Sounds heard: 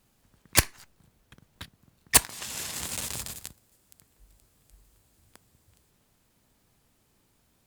fire